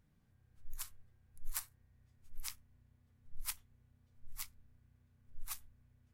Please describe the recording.
Sand Step
Stepping in sand
Dust, Sand, Step